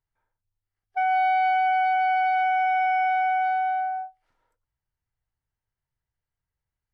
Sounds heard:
wind instrument and woodwind instrument, musical instrument, music